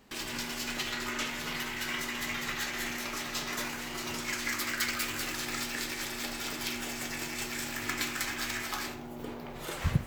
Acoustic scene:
restroom